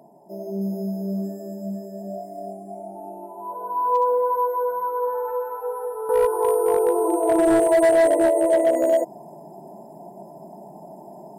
mystery riddle sacrament
mystery, riddle, sacrament